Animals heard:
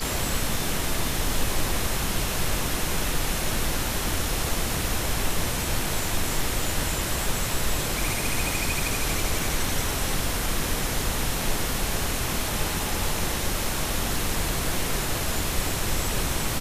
Golden-crowned Kinglet